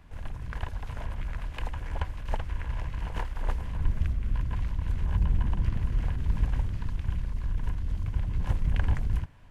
Fahrradfahrgeräusche mit Wind
Driving a MTB on a road with some wind noise
bicycle, driving, field-recording, wind